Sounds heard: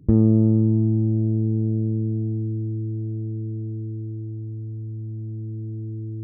bass guitar, guitar, plucked string instrument, musical instrument, music